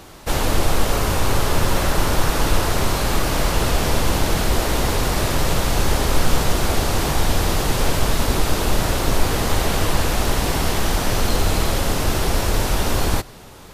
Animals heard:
Black-throated Green Warbler